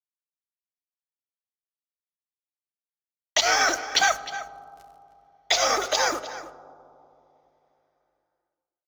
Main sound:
cough